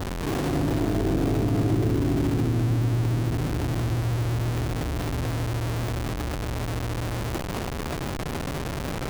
deep bass rumble 3
A distant bomb or deep bass rumble sound like deep bass rumble 2 but more resonant. Part of my Atmospheres and Soundscapes 2 pack which consists of sounds designed for use in music projects or as backgrounds intros and soundscapes for film and games.
bomb, electro, music, atmosphere, rumble, synth, ambience, boom, percussion, space, dark, city, processed, sci-fi, cinematic